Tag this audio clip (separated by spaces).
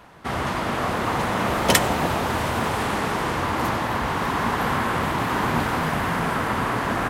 American traffic ambiance background background-sound ambience atmospheric city urban restaurant soundscape street ambient atmo seating field-recording a Inside area from white-noise people atmosphere general-noise fast-food walla atmos